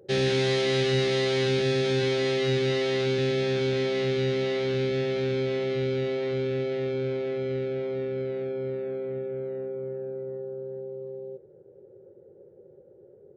Dist Chr D&G 5th frt
D (4th) string 5th fret, and the G (3rd) string 5th fret. Down strum.
distorted, chords